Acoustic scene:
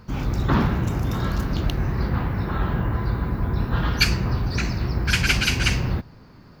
park